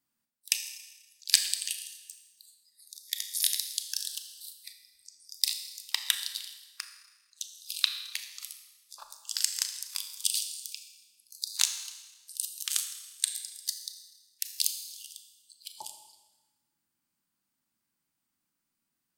celery crunching
me bending and snapping some celery shoots at my desk. slightly edited to remove background noise
foley, crackle, snap, bone, rip, celery, tear, crack, break, crunch